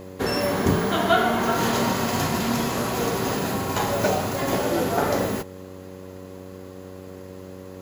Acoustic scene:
cafe